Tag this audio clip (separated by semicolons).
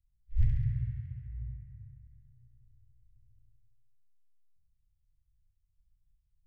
atmosphere; effect; reverb